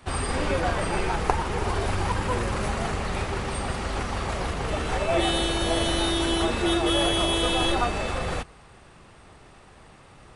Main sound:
horn honk